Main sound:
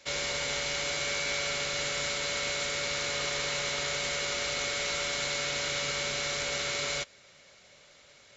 pump